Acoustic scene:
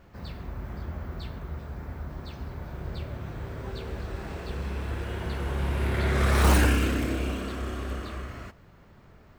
residential area